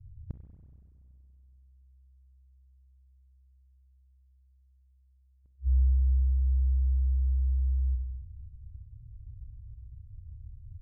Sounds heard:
piano, keyboard (musical), musical instrument, music